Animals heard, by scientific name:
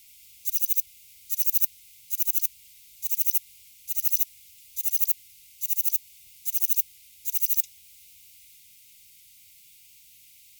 Platycleis albopunctata